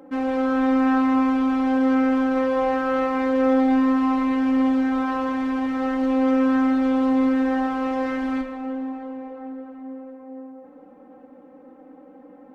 Cello C midi 72
A synthesised cello sound - played and held at midi note 72 C - made in response to a request from user DarkSunlight
electronic, cello, ambience, synth